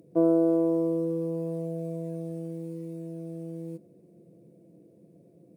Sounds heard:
acoustic guitar, guitar, plucked string instrument, musical instrument, music